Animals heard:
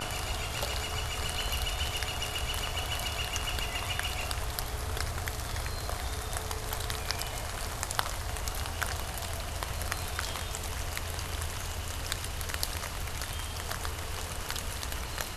Northern Flicker, Wood Thrush